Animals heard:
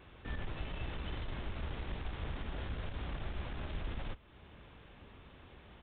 Hermit Thrush